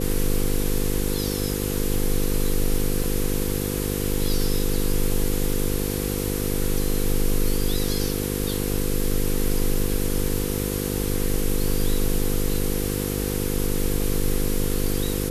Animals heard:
Hawaii Amakihi